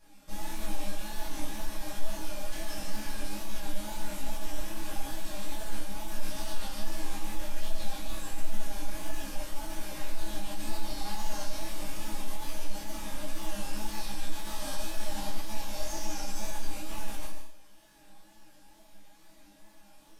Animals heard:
American Goldfinch, American Redstart, Magnolia Warbler, Northern Parula